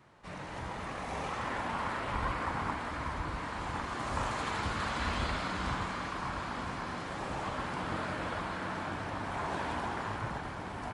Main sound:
bicycle